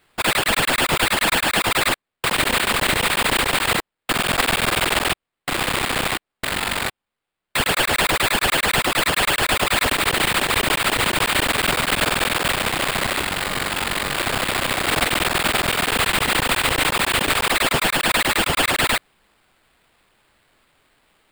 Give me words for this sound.
ComputerTrillsOfThe80sSciFiGenre
Warbling tones hitting left and right at varying speeds.